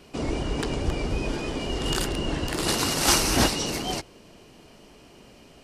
newjersey OC beachsteel mono
10th Street beach in Ocean City recorded with DS-40 and edited and Wavoaur. The whistling sound in the background is from the kite string tied to sign nearby.
field-recording, ocean-city, beach